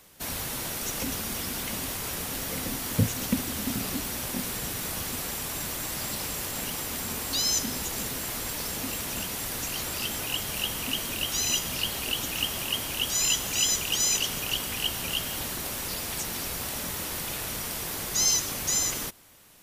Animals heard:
Gray-backed Camaroptera, Yellow-breasted Apalis